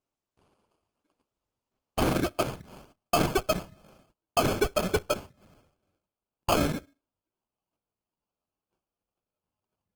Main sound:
cough